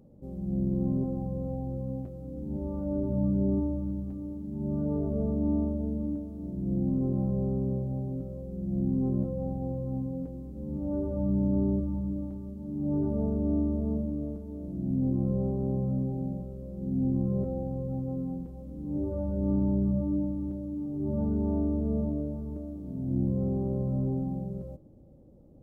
volca fm on ambient loop